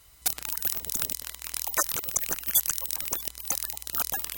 vtech circuit bend029
Produce by overdriving, short circuiting, bending and just messing up a v-tech speak and spell typed unit. Very fun easy to mangle with some really interesting results.
broken-toy, circuit-bending, digital, micro, music, noise, speak-and-spell